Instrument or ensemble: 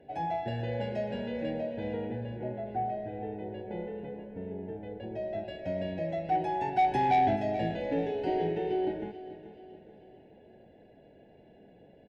solo piano